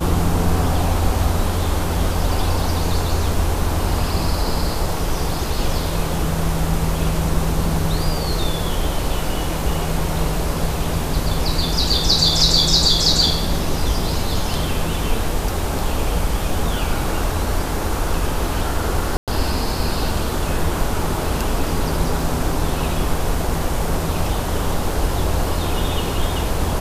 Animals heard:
Chestnut-sided Warbler, Eastern Wood pewee, Ovenbird, Pine Warbler, Red-eyed Vireo, Veery